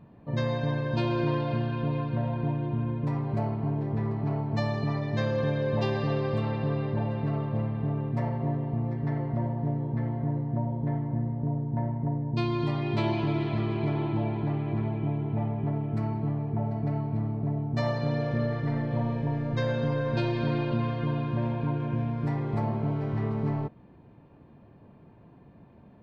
Extract of "Sweetness dark" Ambience track.
Synths:Ableton live,kontakt,Silenth1,Radium.